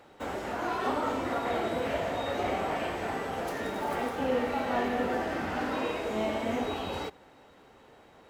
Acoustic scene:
subway station